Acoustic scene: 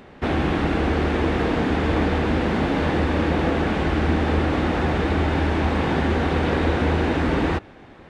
subway